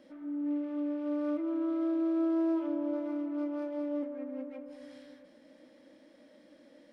flute clip
Clip from a song I made a decade ago ("cruelty is in us").
Daw: Adobe Audition, Mic: Behringer ultravoice, interface: m-audio fast track
Recorded with my Yamaha flute.